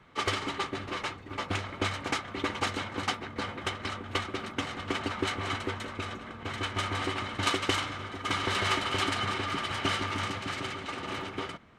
KE4077QX
Recording of the chain that is used to pull a ferry. Heavy metal to metal sound.
metal, chain, field-recording